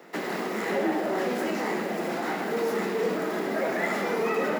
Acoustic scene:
crowded indoor